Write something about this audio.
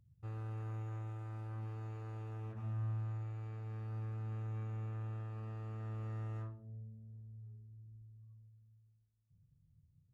One-shot from Versilian Studios Chamber Orchestra 2: Community Edition sampling project.
Instrument family: Strings
Instrument: Solo Contrabass
Articulation: vibrato sustain
Note: A2
Midi note: 45
Midi velocity (center): 63
Microphone: 2x Rode NT1-A spaced pair, 1 AKG D112 close
Performer: Brittany Karlson